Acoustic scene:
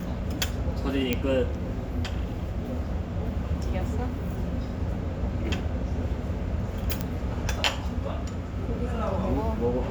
restaurant